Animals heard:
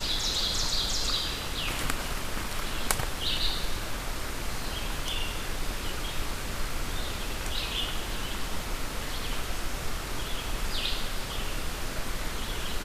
Ovenbird, Red-eyed Vireo